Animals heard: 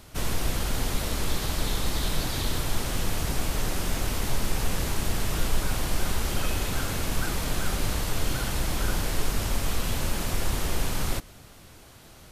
American Crow, Ovenbird